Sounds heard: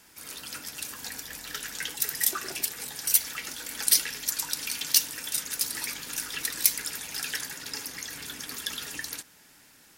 cutlery dishes, running water